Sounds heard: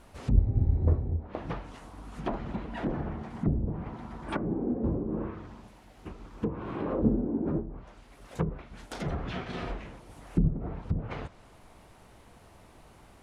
footsteps, wardrobe drawer open close